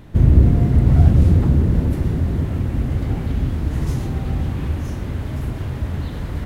thunder birds ping pong
Deep thunder followed by birds and atmo.